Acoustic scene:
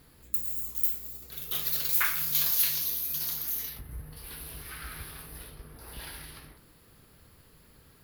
restroom